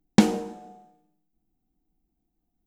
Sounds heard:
snare drum, drum, percussion, musical instrument, music